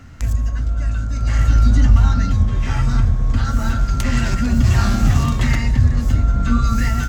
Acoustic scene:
car